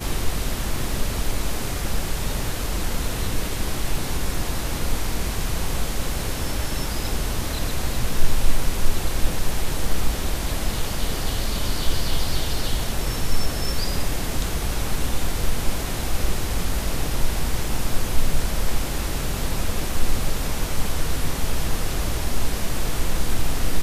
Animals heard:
Black-throated Green Warbler, Ovenbird, Red Crossbill